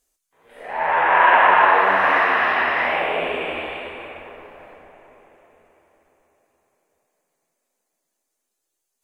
Moaning Ghost
Some kind of ghost moaning or whining. Human voice processed with a binaural simulator plugin and a slight reverb.
monster, whine, whisper, moaning, creepy, ghost, halloween, horror, whining, scary, moan, binaural